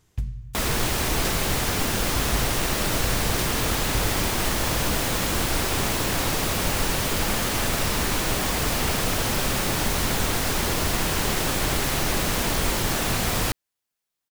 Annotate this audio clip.
Inner Fire
6/8 brush drumloop
84bpm, 6-8, brush, drumloop